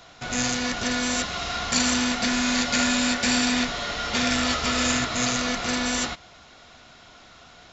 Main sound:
slide rail